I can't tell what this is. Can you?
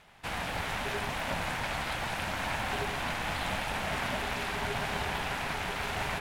River Rushing Medium Size S
recorded early summer morning in Whiteshell Provincial Park in Manitoba Canada. I would appreciate feedback in regards to quality as I intend on recording and adding more sounds this pack soon.
ambience, medium, river, rushing